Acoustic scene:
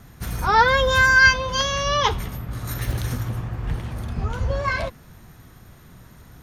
residential area